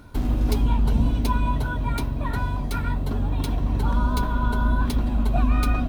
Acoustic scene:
car